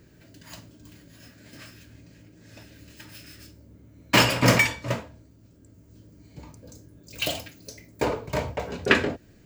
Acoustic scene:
kitchen